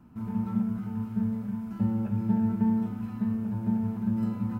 Tremolo pattern in key of E on nylon string guitar (Yamaha C-40).
classical, fingerstyle, nylon